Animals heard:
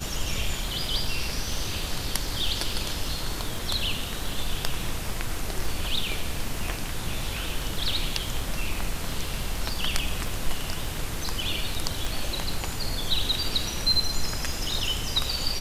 Black-throated Blue Warbler, Ovenbird, Red-eyed Vireo, Winter Wren